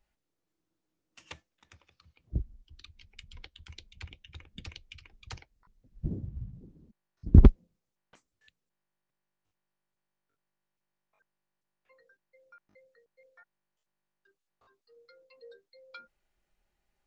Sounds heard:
keyboard typing, phone ringing